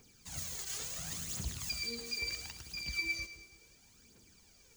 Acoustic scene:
elevator